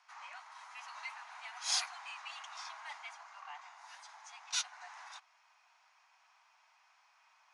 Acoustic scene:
car